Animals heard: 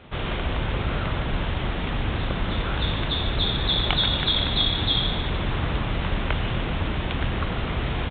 Ovenbird, Unknown